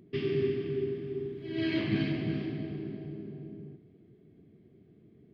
Bounced feedback
This was recorded using two microphones (a Shure SM-58 and an AKG) positioned directly in front of a VOX AC30 amplifier, each mic catching each speaker (with obvious bleed!). The guitar used was a Gibson SG. This feedback sample has already been edited and bounced.
feedback, guitar, swirling